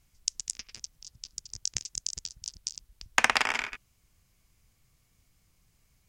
Dice Rolling - Dungeon and Dragons
Two dices rolling. (dungeon and dragons dice, d12 and d20.)